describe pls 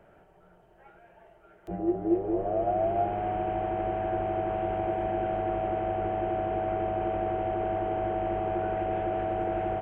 Placed some piezo-mics on the back of a solder fume extraction fan to try listen in on the fan accelerating and decelerating. Was not as effective as hoped. Managed to pick up chatter in the background.